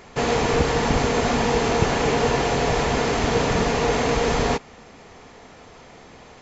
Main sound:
fan